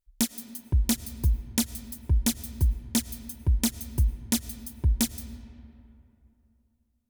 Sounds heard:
drum kit, percussion, musical instrument, music